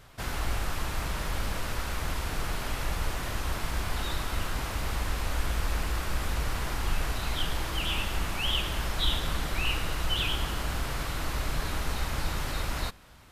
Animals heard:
Blue-headed Vireo, Ovenbird, Scarlet Tanager